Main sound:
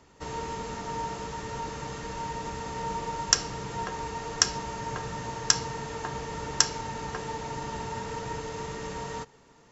valve